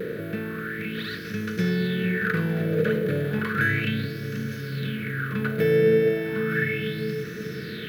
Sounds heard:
acoustic guitar, guitar, plucked string instrument, musical instrument, music